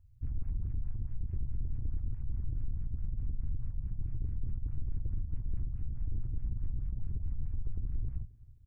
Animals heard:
Black-throated Green Warbler, Ovenbird, Red-eyed Vireo